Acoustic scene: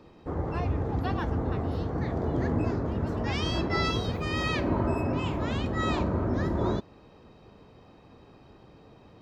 residential area